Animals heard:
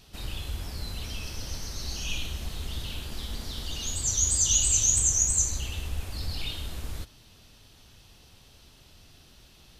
Black-and-white Warbler, Black-throated Blue Warbler, Ovenbird, Red-eyed Vireo